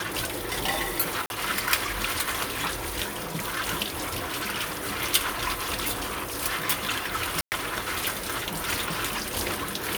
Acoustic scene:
kitchen